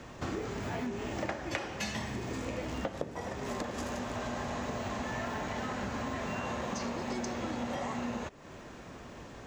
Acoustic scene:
crowded indoor